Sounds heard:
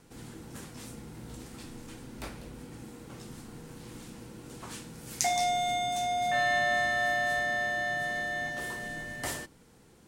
bell ringing, footsteps